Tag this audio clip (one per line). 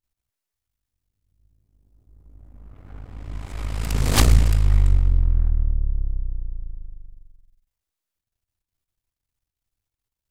bass
door
drop
FX
reverse
SFX
slamming
wooden